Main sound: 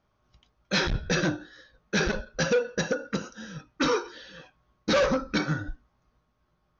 cough